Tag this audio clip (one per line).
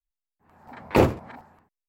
car
Door
pickup
Transport
Truck
Vehicle